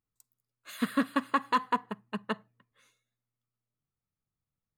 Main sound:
laughter